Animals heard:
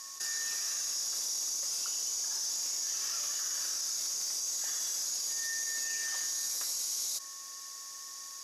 Cinereous Tinamou